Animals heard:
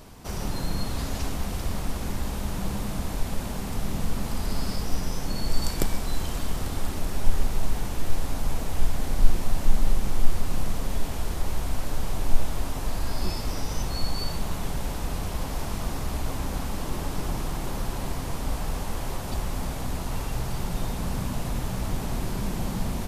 Black-throated Green Warbler, Hermit Thrush